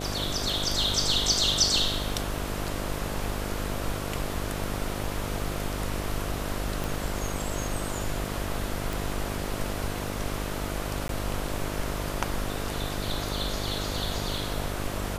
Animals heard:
Blackburnian Warbler, Ovenbird